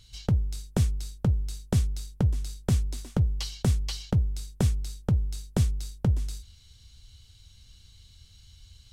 Sicily House alt Intro
Sicily House Beats is my new loop pack Featuring House-Like beats and bass. A nice Four on the Floor dance party style. Thanks! ENJOY!
bassy, dance, four-on-the-floor, italy, beat, chilled-house, house, 125bpm